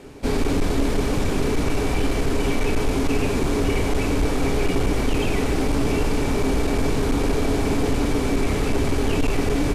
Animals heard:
American Robin